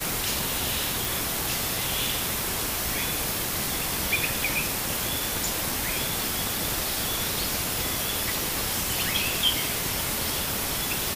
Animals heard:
White-browed Robin-Chat